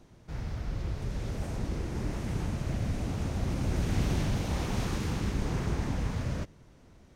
SoundField Ocean Take 1 Harpex Stereo 161205
General beach ambience with waves on sand, no human noise, stereo - recorded on 5 Dec 2016 at 1000 Steps Beach, CA, USA. - Recorded using this microphone & recorder: Soundfield ST350, Zoom F8 recorder; Format conversion and light editing done in ProTools.
beach, water, field-recording, waves, ocean